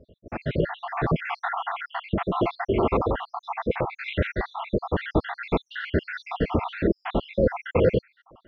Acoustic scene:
subway station